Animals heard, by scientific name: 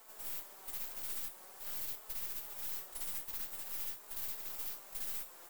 Pholidoptera griseoaptera